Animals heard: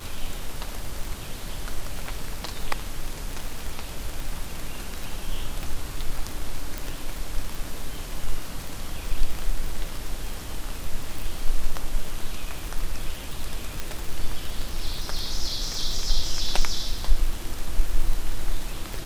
Ovenbird, Red-eyed Vireo